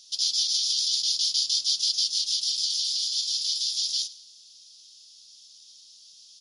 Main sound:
singing